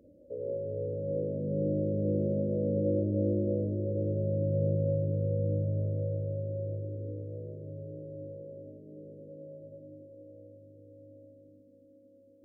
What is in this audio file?
sax sequence 13
sax processed sample, filtered 100-600 Hz